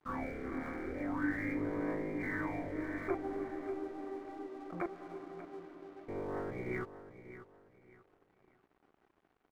dirty synthesizer arabic-scale melody. cheers :)
melody, 140bpm, drums, wobble, delay, dubstep, dirty, pad, phaser, atmospheric, loop, synthesizer, arabic, reverb